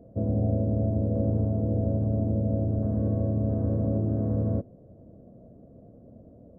An ambient drone that I found hiding on my hard drive.
ambient, digital, drone, relaxing